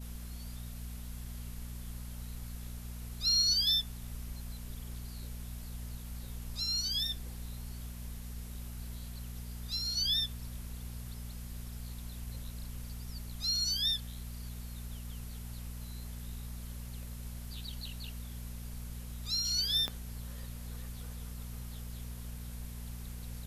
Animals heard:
Erckel's Francolin, Eurasian Skylark, Hawaii Amakihi